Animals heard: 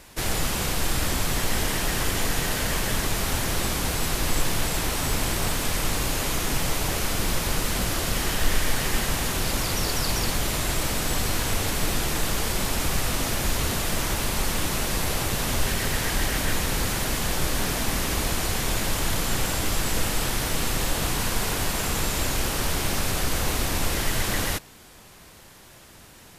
Golden-crowned Kinglet, Steller's Jay, Yellow-rumped Warbler